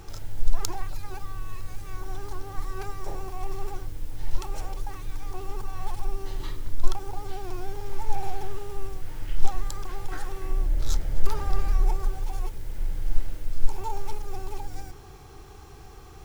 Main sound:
mosquito